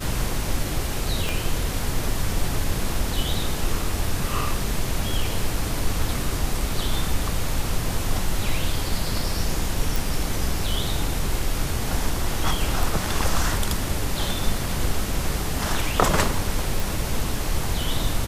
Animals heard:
Black-throated Blue Warbler, Blue-headed Vireo, Brown Creeper